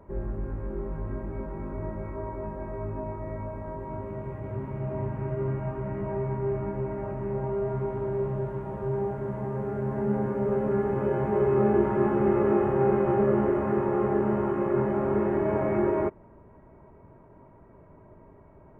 Ambient Wave 36
Combination of previous sounds.
This marks the end of Pack 3. I don't like going over half a gig on sound packs. So now onto pack 4 ;)
Ambient Wave 31
Ambient Wave 14
Elementary Wave 11
Ambiance, Drone, Drums, Cinematic